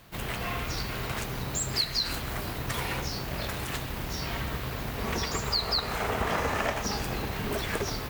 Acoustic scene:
park